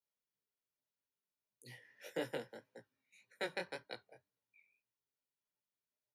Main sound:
laughter